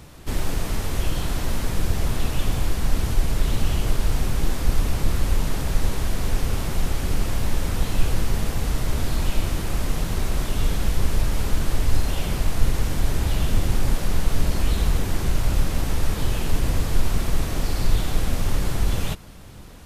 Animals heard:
Red-eyed Vireo